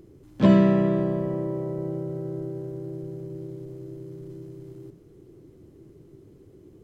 used TAB: 01023x(eBGDAE)